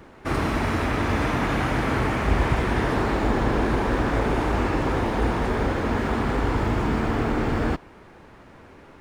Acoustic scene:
street